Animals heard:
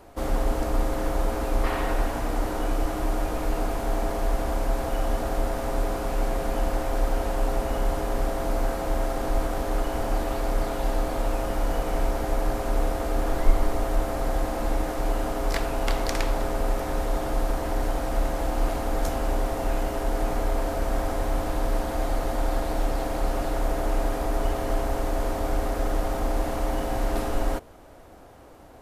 Common Yellowthroat